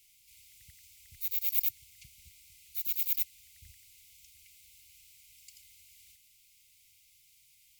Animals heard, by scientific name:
Platycleis albopunctata